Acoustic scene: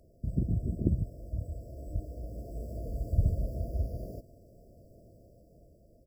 residential area